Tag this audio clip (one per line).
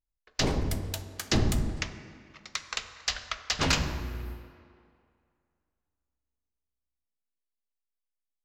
artificial
breaker
cinematic
circuit-breaker
effect
electric
film
fx
game
impact
lights
light-switch
machine
mechanical
movie
neon
projector
sfx
shutdown
sound-design
sounddesign
soundeffect
spotlight
starter
start-up
switch
toggle
tumbler-switch